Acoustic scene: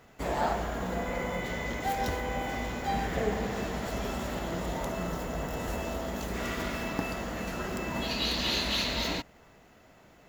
subway station